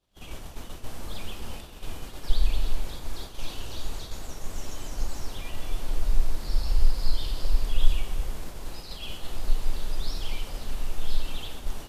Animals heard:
Black-and-white Warbler, Ovenbird, Pine Warbler, Red-eyed Vireo, Winter Wren